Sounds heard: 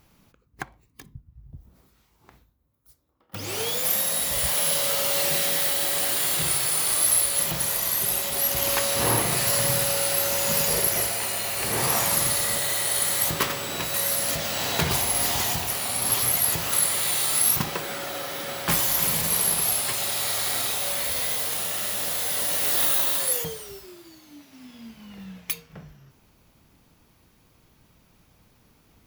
footsteps, vacuum cleaner